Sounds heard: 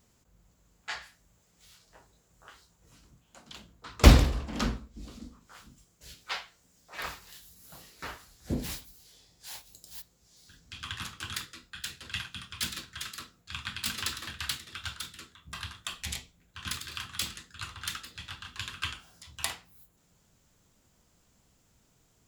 footsteps, keyboard typing, window open close